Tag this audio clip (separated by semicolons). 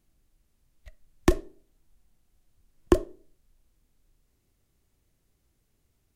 cardboard; effect